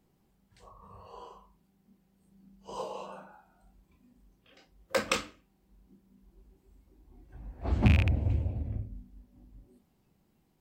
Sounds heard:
light switch, wardrobe drawer open close